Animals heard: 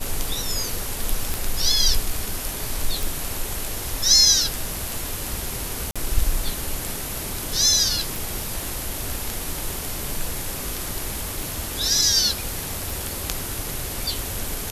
Hawaii Amakihi